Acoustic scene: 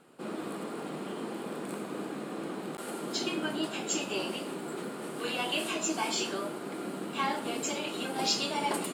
subway